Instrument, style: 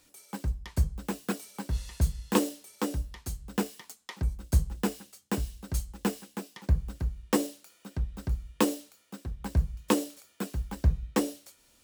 drum kit, rock